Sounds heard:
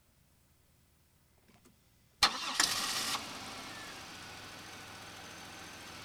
idling, engine starting, car, motor vehicle (road), vehicle, engine